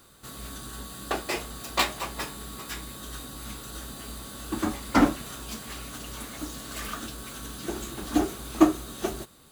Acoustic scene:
kitchen